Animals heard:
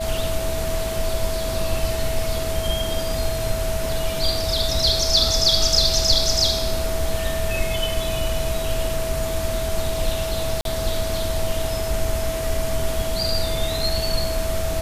Blue-headed Vireo, Eastern Wood pewee, Hermit Thrush, Ovenbird